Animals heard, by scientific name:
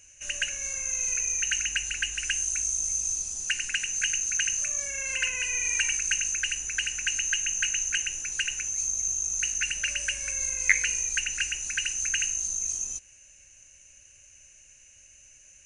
Leptodactylus podicipinus, Physalaemus albonotatus